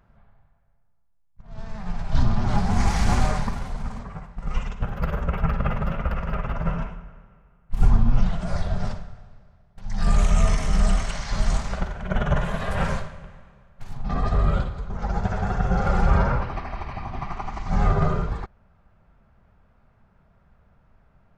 Predator creatures
Played around with couple of animal sounds made by various people.
Sounds by:
scary, growl, roar, dinosaur, beast, creature, vocalization, monster, animal